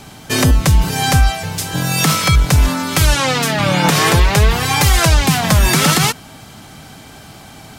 Inspirational Loop
I created these perfect loops using my Yamaha PSR463 Synthesizer, my ZoomR8 portable Studio, Guitars, Bass, Electric Drums and Audacity.
All the music on these tracks was written by me. All instruments were played by me as well. Inspiration
House, Music, Bass, Blues, EDM, Guitar, Rap, Keyboards, Country, Synth, Free, Classic, Beats, Dub, Traxis, Jam, Dubstep, Techno, Backing, Loops, Grunge, Rock, BPM